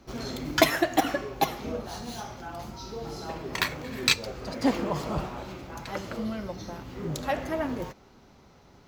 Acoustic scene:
restaurant